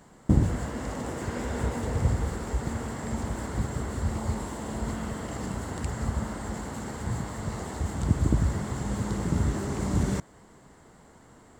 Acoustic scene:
street